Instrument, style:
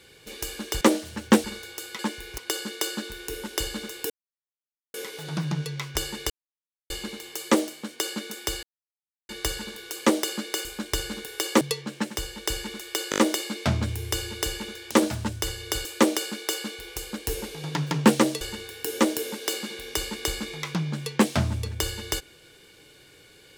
drum kit, afrocuban